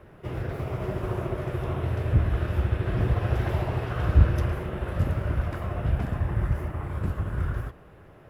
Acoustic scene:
residential area